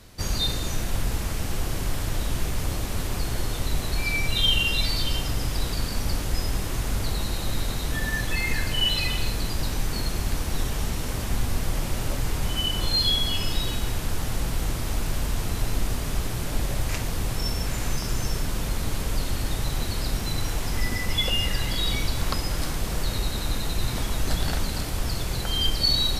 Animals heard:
Hermit Thrush, Winter Wren